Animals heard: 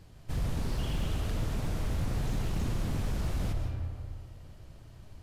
Red-eyed Vireo